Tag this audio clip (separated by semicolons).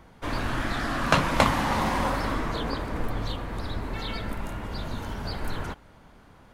Berlin; Park; Field-Recording